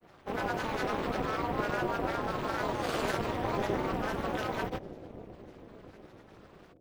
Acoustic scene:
restaurant